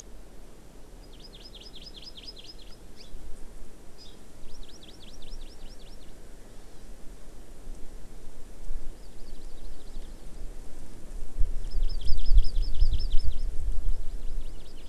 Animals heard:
Hawaii Amakihi, House Finch